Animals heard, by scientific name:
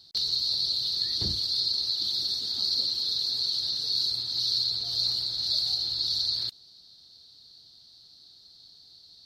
Cyclochila australasiae